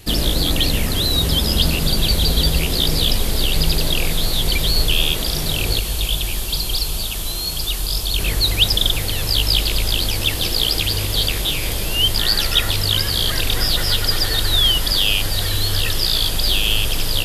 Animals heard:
Erckel's Francolin, Eurasian Skylark